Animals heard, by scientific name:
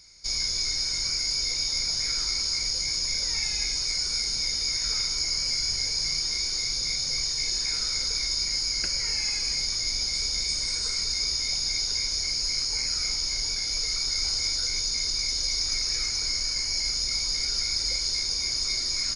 Physalaemus marmoratus